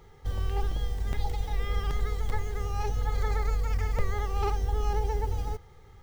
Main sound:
mosquito